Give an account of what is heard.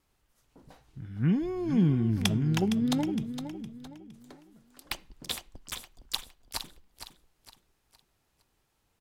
Filling the tummy with poor manners :D